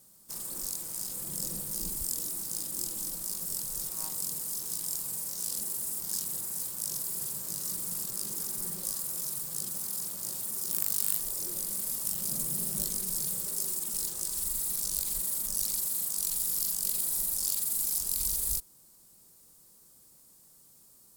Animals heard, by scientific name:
Stauroderus scalaris